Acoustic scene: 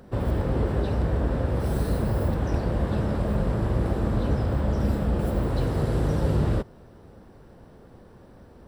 residential area